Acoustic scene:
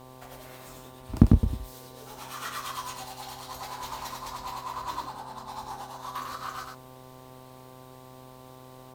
restroom